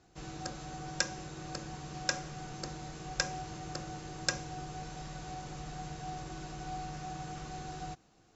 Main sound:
valve